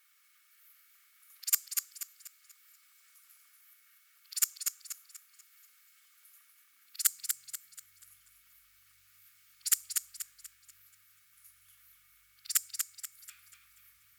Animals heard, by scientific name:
Parasteropleurus perezii